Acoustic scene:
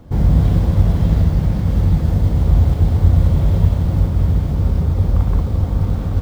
car